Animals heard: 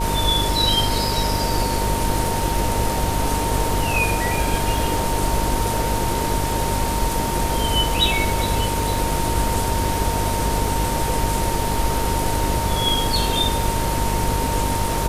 Hermit Thrush, Orange-crowned Warbler